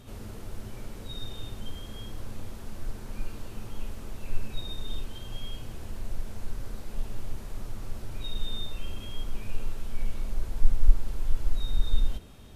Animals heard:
American Robin, Black-capped Chickadee, Red-eyed Vireo